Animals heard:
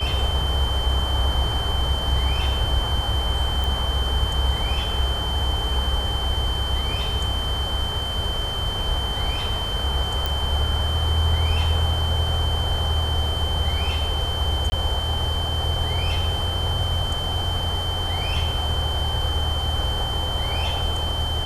Great Crested Flycatcher